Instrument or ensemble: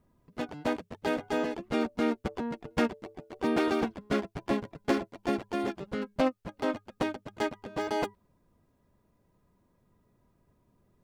acoustic guitar